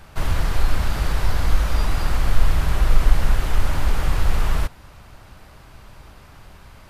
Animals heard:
Black-throated Blue Warbler, Black-throated Green Warbler